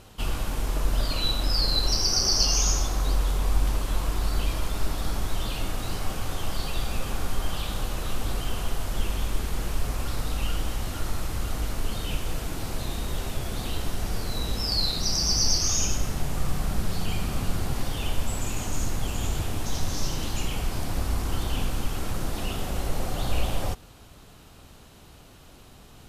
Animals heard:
American Crow, Black-capped Chickadee, Black-throated Blue Warbler, Eastern Wood pewee, Red-eyed Vireo